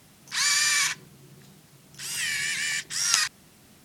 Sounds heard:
camera, mechanisms